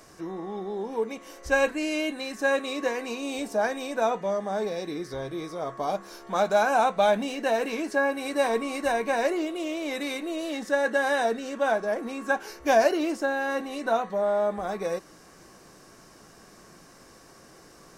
Carnatic varnam by Vignesh in Kalyani raaga
Varnam is a compositional form of Carnatic music, rich in melodic nuances. This is a recording of a varnam, titled Vanajakshiro, composed by Ramnad Srinivasa Iyengar in Kalyani raaga, set to Adi taala. It is sung by Vignesh, a young Carnatic vocalist from Chennai, India.
varnam, iit-madras, carnatic, carnatic-varnam-dataset, music, compmusic